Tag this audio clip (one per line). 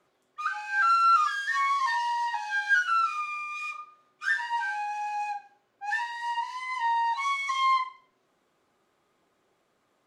bamboo
flute
india